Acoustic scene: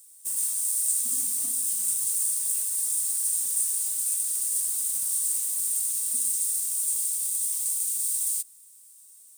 restroom